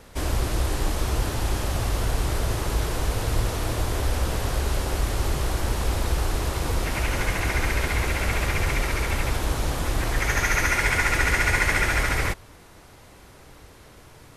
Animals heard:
Red-bellied Woodpecker